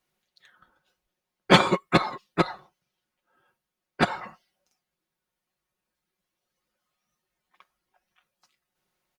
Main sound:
cough